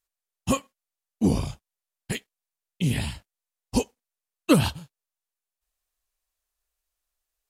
Man Jumping Noises
A man who likes to jump from one cliff to another. Sometimes he falls.
man, voice, rpg, jumping, exhausted, human, male